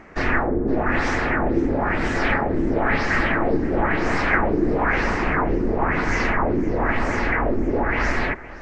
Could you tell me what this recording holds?
Noise Cache 9
Another weird sound made by "wah wah-ing" and echoing Audacity's noise choices.
alien, bass, space, noise, water, weird, horror, sci-fi, psychic, death